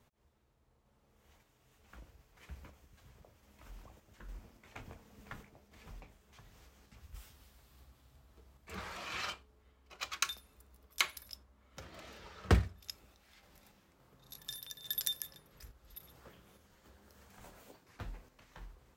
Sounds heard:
footsteps, keychain, wardrobe drawer open close